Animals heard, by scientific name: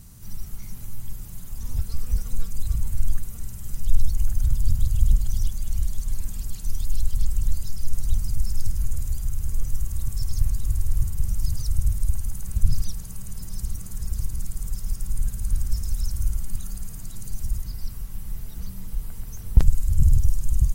Omocestus viridulus